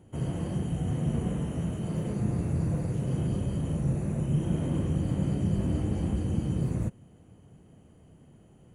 City atmo at night in Siem Reap / Cambodia,
Crickets, distant traffic, distant voices
Fly close to Mics: 47s
Motorbike passing: 2m48s
Goose (or Duck): 3m34s
Plane passing over: 4m25s
Date / Time: 2017, Jan. 02 / 23h27m